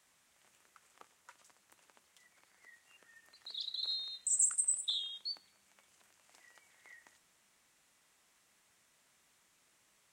Birdsong In The Rain
A stereo field-recording of birdsong during a light shower of rain.The heavier plops are drips from a nearby tree. Rode NT-4 > FEL battery pre-amp > Zoom H2 line-in under an umbrella.
bird, birds, field-recording, rain, singing-in-the-rain, stereo, umbrella, xy